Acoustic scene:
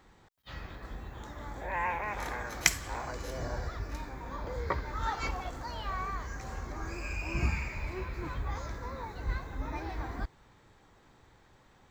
park